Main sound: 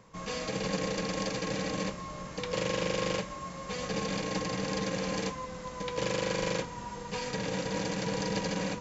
slide rail